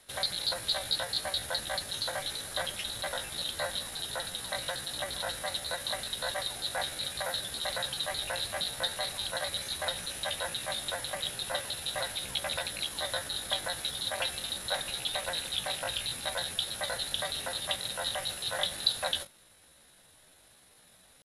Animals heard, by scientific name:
Boana bischoffi, Boana faber, Sphaenorhynchus surdus